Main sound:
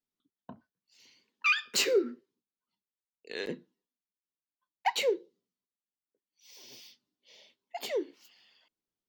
sneeze